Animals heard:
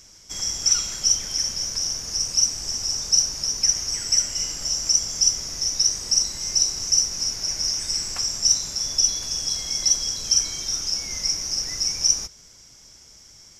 Amazonian Grosbeak, Black-faced Antthrush, Buff-breasted Wren, Hauxwell's Thrush, Plumbeous Antbird, Red-bellied Macaw, White-bellied Tody-Tyrant